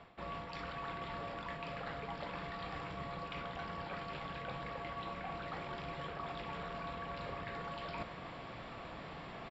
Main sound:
pump